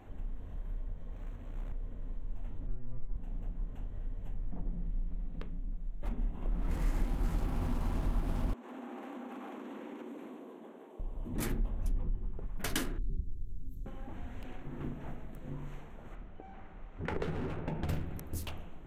Recorded at Staatstheater Kassel (Germany) with Edirol digital recorder.